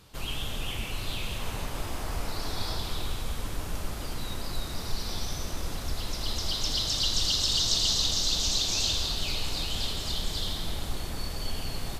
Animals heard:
Black-throated Blue Warbler, Black-throated Green Warbler, Mourning Warbler, Ovenbird, Red-eyed Vireo, Scarlet Tanager